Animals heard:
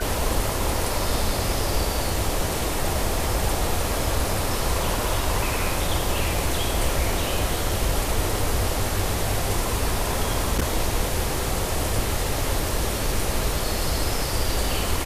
Orange-crowned Warbler